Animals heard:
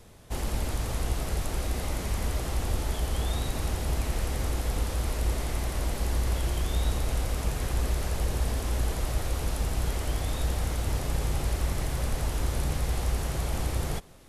Eastern Wood-Pewee